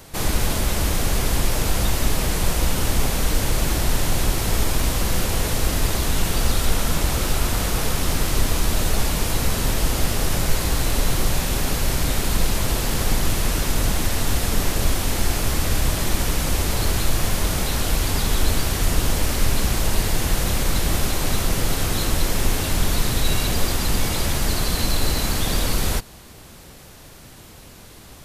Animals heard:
Common Yellowthroat, Red Crossbill, Winter Wren